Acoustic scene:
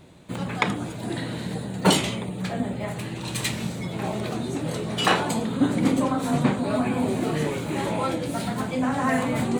restaurant